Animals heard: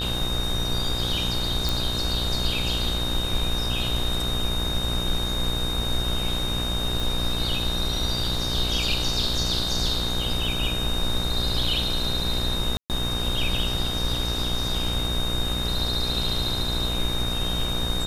Black-throated Green Warbler, Dark-eyed Junco, Ovenbird, Red-eyed Vireo